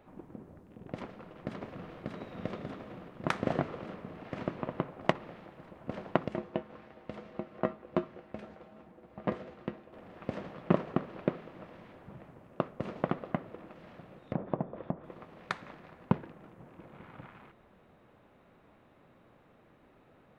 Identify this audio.
New year fireworks
whistling, firework, background, year, new